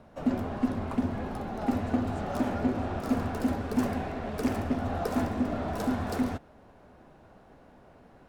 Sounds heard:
crowd, human group actions